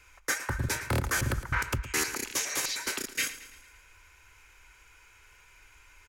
These are heavily processed beats inspired by a thread on the isratrance forum.